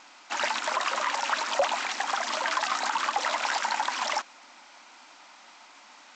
1003 - stream loop2
Stereo loopable recording of a small trickling stream. Recorded with a pair of crown "soundgrabber II's" taped to the sides of a cardboard box for stereo imaging similar to that of a human head. Rolled off low frequency rumble from nearby auto traffic.